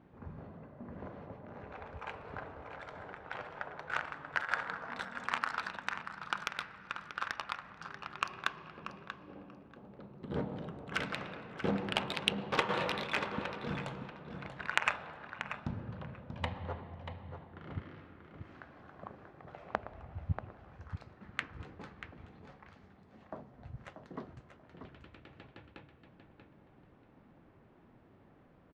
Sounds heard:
door open close, footsteps, keychain